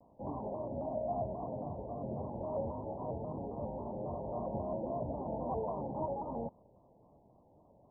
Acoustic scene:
restaurant